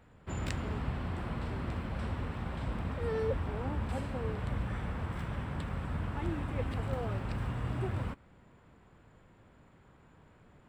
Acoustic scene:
residential area